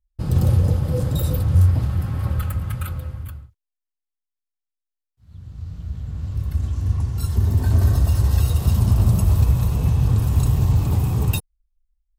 Tram sound brakes
Sound of tram on the turn. Brakes squeals.
brakes, train, tram, tramway, transport